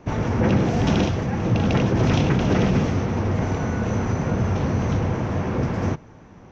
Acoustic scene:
bus